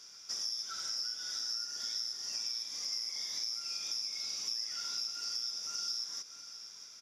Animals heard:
Black-faced Antthrush, Cinnamon-rumped Foliage-gleaner, Gray Antbird, Hauxwell's Thrush, Piratic Flycatcher, White-throated Toucan